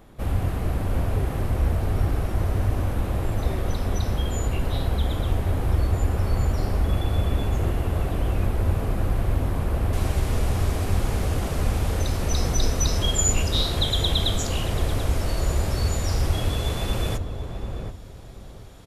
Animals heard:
Song Sparrow